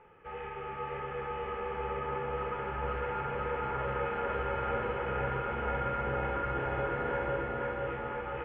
A dark haunting style pad
ambient, dark, haunting, horror